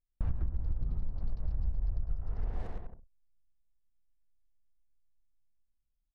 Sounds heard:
bird, wild animals, animal